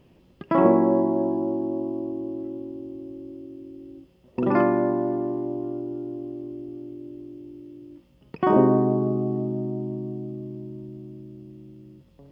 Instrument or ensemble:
electric guitar